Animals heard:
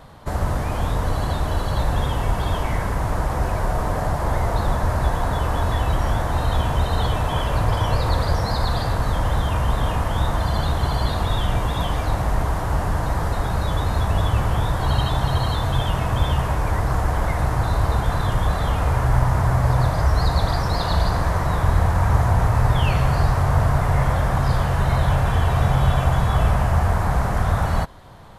Common Yellowthroat, Veery